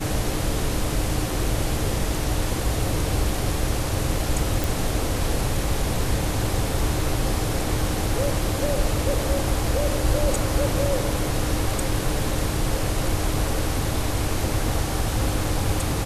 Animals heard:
Barred Owl